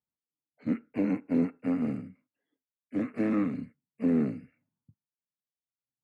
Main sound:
throat clearing